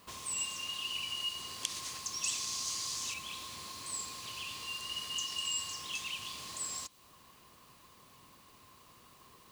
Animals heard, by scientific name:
Magicicada tredecim